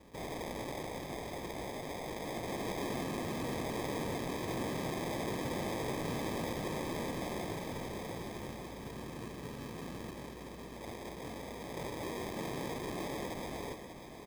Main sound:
waves